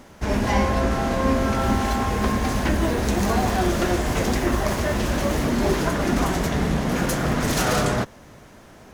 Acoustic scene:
subway